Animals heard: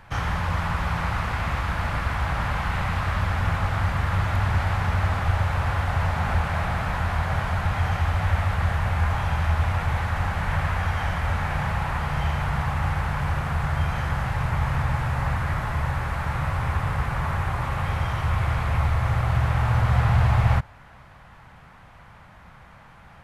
Blue Jay